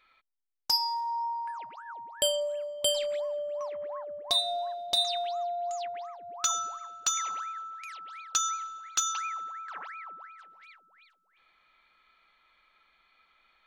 Sad-bells-1-Tanya v
Bells, electronic, for-animation, sound